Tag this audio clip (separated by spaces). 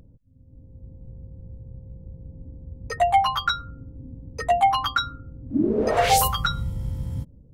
alarm atmosphere music science-fiction sci-fi sleep-pod spaceship synth wake-up-call